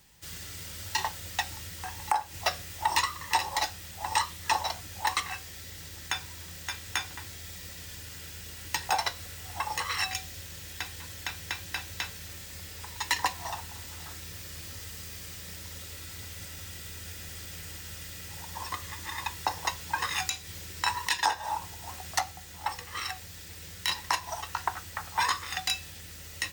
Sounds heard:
cutlery dishes, running water